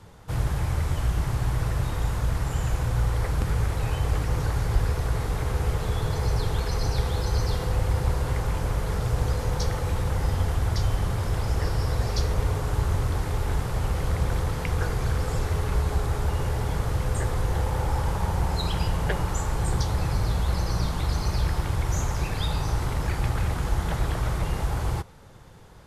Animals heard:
Common Yellowthroat, Gray Catbird, unidentified bird